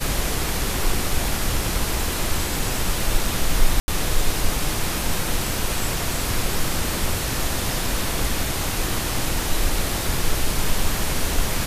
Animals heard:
Golden-crowned Kinglet